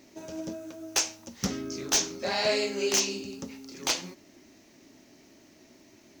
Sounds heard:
acoustic guitar, human voice, guitar, plucked string instrument, musical instrument, music